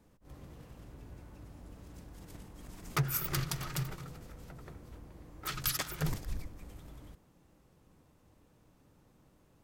Iwans Neighbour Pica Pica
A magpie landing on my metal window ledge, because I put some hardened porridge there to lure it. It lands, picks a piece of food and flies away. It does so three times with two minutes and 15 seconds time between. I normalized the track and isolated the landing/starting parts. No noise removal.
Recorded with Zoom H2. Edited with Audacity.
bird, common-magpie, elster, Eurasian-Magpie, european-magpie, flap, hunt, land, magpie, pica-pica, snap, start, wings